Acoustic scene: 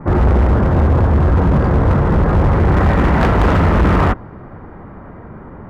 residential area